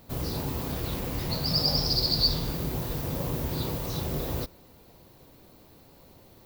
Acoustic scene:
park